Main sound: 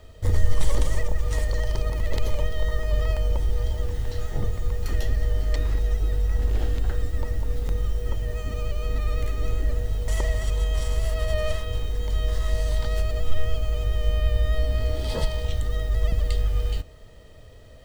mosquito